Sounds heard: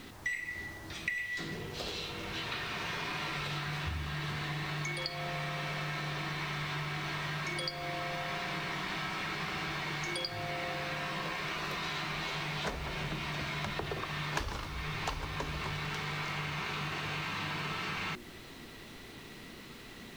microwave, phone ringing, window open close